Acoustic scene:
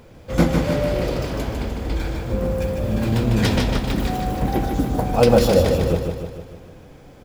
restaurant